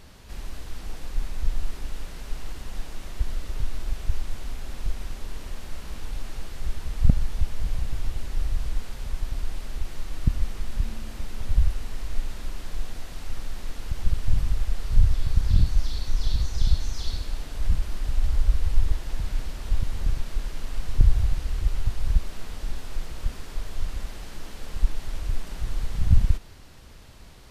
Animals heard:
Ovenbird